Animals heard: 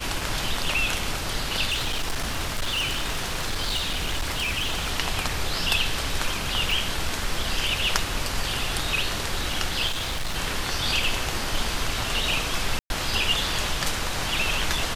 Red-eyed Vireo